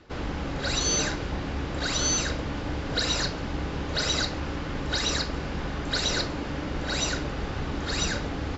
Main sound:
slide rail